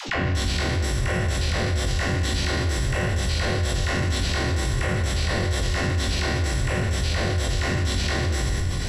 Dark Techno Sound Design 04
Dark Techno Sound Design
Dark, Sound, Techno